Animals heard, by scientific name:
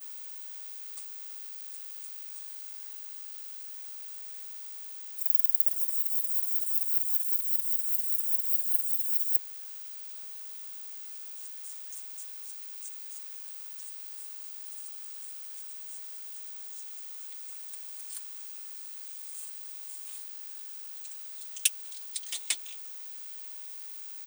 Parnassiana chelmos